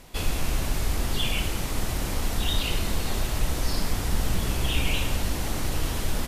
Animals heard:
Red-eyed Vireo